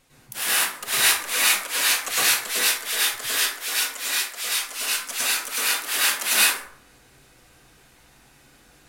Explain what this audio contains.
Spray Bottle sounds
febreeze, spray, spray-bottle